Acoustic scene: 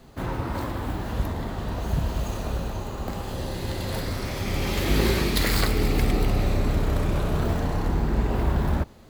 street